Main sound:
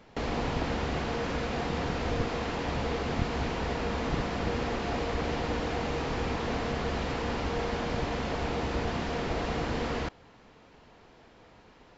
fan